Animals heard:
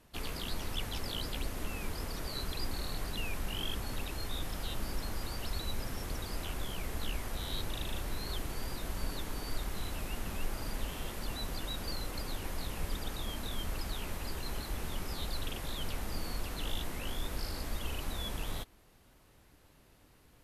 Eurasian Skylark